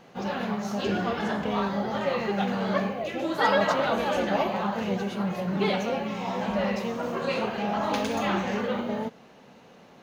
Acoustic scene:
crowded indoor